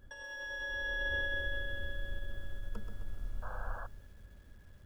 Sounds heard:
keyboard (musical), musical instrument, music